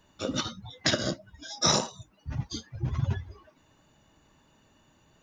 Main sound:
throat clearing